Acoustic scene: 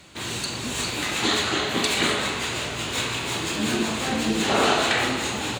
restaurant